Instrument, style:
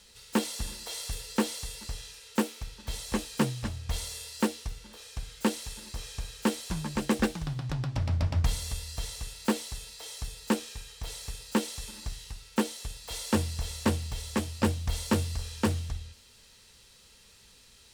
drum kit, rock